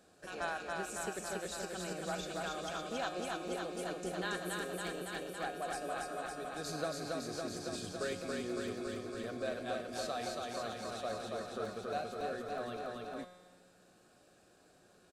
trump what
srry Nautural reverb coused by computer errors
says, things, trump, vomiting